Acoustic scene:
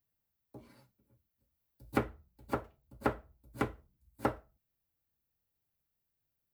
kitchen